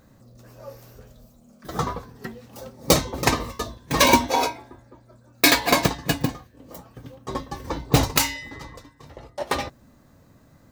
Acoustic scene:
kitchen